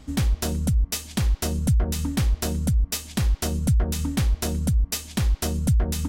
House drum loop 001
House Samples / Drum loop / Made using Audacity y FL Studio 11
120bpm, drumloop, House